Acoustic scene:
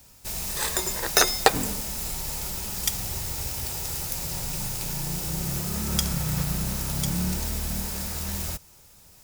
restaurant